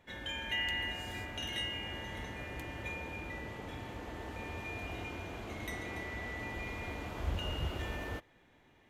windchimes windy
Wind chimes blowing in strong winds. The wind gusts are audible, so I'm hoping that doesn't ruin the chime sound.
chimes, wind-chimes, wind, windchimes